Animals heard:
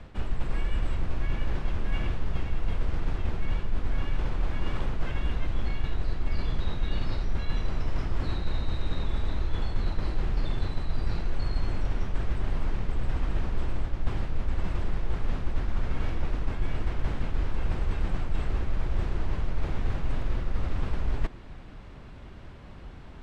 Golden-crowned Kinglet, Red-breasted Nuthatch, Winter Wren